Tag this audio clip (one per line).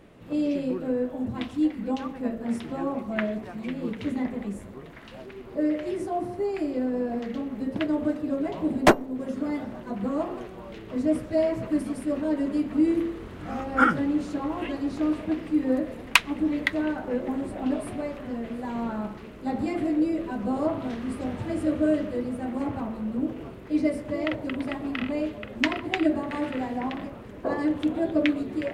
ambience
atmosphere
boules
field-recording
france
speech